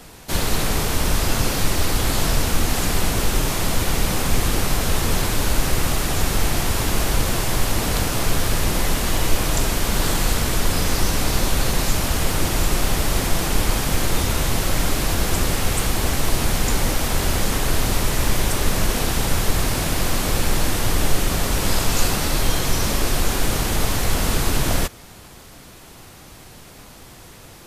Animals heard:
Canada Warbler, Pine Warbler